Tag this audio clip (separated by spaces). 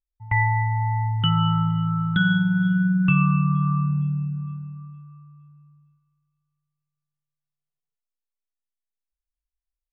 bell bells school ring school-bell ringing